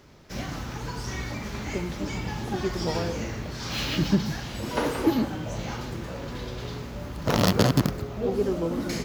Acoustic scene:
restaurant